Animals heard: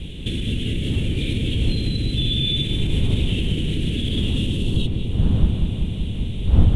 Black-capped Chickadee